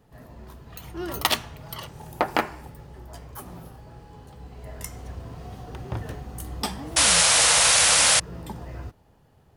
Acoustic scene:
restaurant